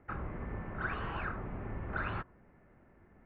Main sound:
slide rail